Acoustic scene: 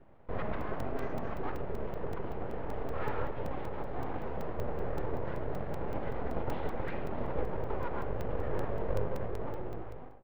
residential area